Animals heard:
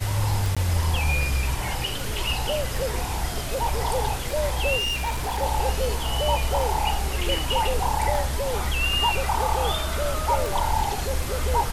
Blue-naped Mousebird, Red-eyed Dove, Ring-necked Dove